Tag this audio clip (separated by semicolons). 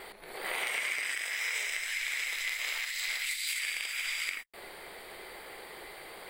mouth; tooth; teeth; gnash